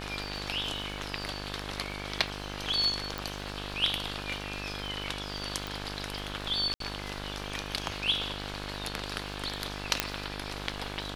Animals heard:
Apapane, Iiwi